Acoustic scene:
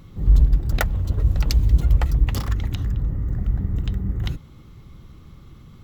car